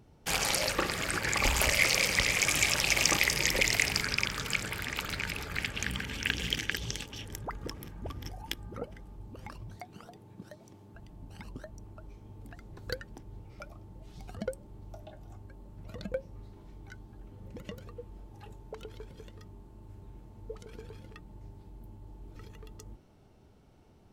Pouring water into electric teapot